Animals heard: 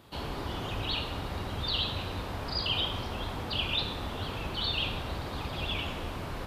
Dark-eyed Junco, Red-eyed Vireo